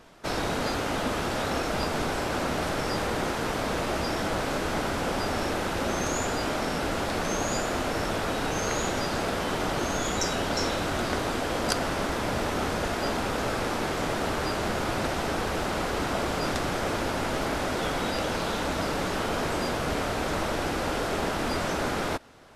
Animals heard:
Buff-throated Saltator